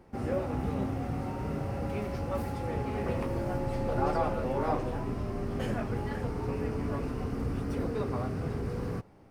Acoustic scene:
subway